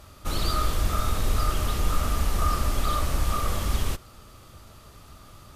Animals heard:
Common Raven, Eastern Wood pewee, Red-eyed Vireo